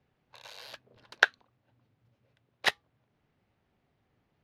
Zorky camera close
An old Zorky 4 shutter sound.
Recorded with a Zoom H2n.
Normalized, hum and hiss reduction with Audacity.
sound-effect, shutter, Zorky, camera